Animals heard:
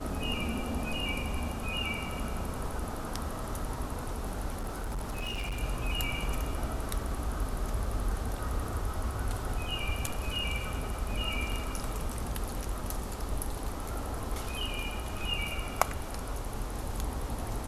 American Robin, Canada Goose